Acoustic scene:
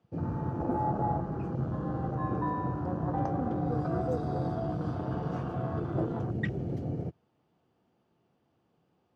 subway